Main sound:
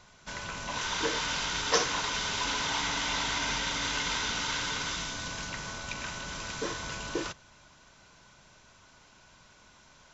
pump